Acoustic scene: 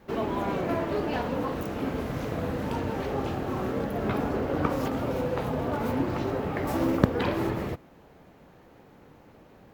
crowded indoor